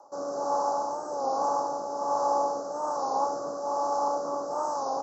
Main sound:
fan